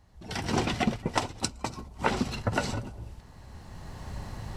Falling logs 03
Falling logs in a woodshed
Recorded with digital recorder and processed with Audacity